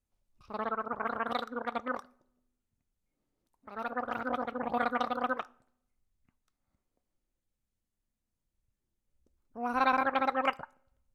Gargling with water. Sound Recorded using a Zoom H2. Audacity software used by normalize and introduce fade-in/fade-out in the sound.